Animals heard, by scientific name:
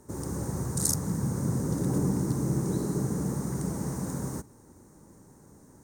Chorthippus brunneus